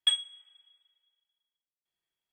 This is part of a multisampled pack.
The chimes were synthesised then sampled over 2 octaves at semitone intervals.
chime, metallic, one-shot, short, synthesised